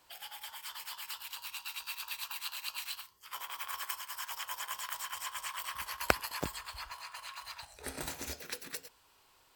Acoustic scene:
restroom